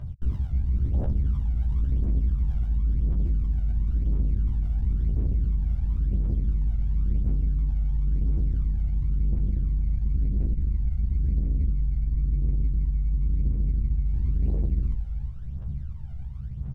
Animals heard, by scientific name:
Neotibicen linnei